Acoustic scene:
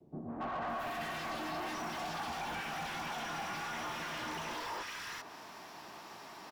restroom